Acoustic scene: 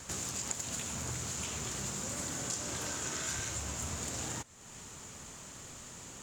residential area